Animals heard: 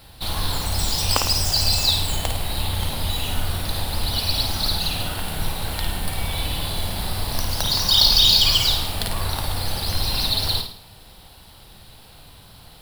American Crow, Black-and-white Warbler, Brown Creeper, Chestnut-sided Warbler, Mourning Warbler, Red-eyed Vireo, Wood Thrush, Yellow-rumped Warbler